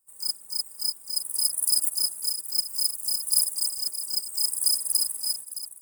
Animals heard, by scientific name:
Gryllus campestris